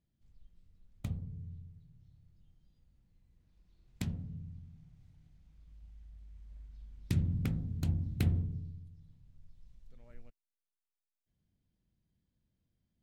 Eco Metal Plate150091
Eco Metal Plate
DVD, Radio, alien-sound-effects, pod-Cast, owi, Sound-Effects, effects, Future, Futuristic, stolting-media-group, TV, Film, fx